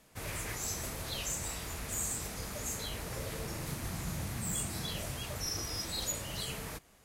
asian aviary01
Recorded at the San Diego Zoo. Inside an Asian rain forest aviary, with a waterfall and many different birds. Birds in this recording include several species of lorikeet, Green Imperial-pigeon, Collared Imperial-pigeon, Fawn-breasted Bowerbird, Song Sparrow, Spotted Laughingthrush and Micronesian Kingfisher.
asian, aviary, birds, dove, exotic, field-recording, kingfisher, pigeon, water